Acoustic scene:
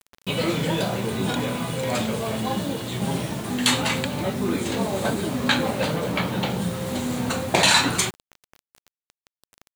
restaurant